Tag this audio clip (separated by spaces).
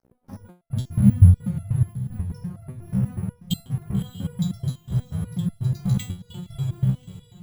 tap water